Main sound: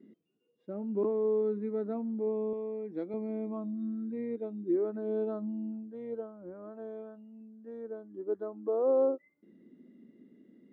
sigh